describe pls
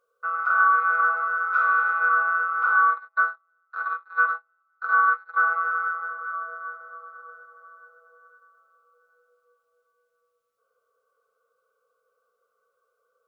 Three facility hazard alarms/Tres alarmas de peligro en instalaciones
Three different alarms, created from scratch with a Roland JD-Xi + Protools + Roland Quad-Capture.